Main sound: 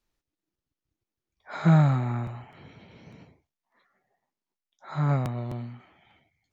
sigh